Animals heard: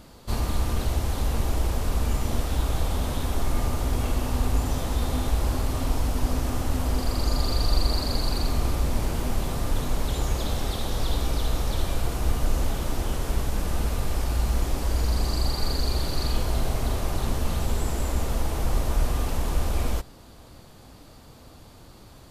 Black-capped Chickadee, Ovenbird, Pine Warbler